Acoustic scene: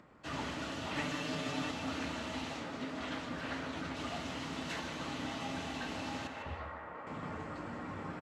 restroom